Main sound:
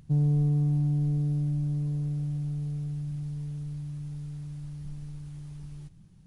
guitar